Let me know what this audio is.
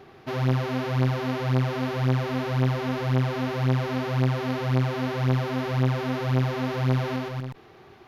Detuned sawtooth waves
saw, detuned